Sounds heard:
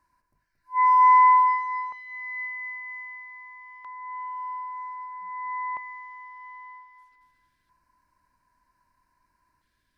wind instrument and woodwind instrument, musical instrument, music